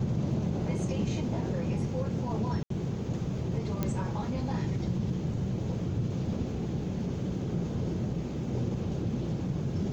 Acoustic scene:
subway